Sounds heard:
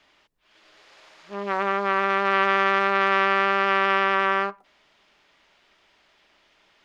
trumpet, brass instrument, musical instrument, music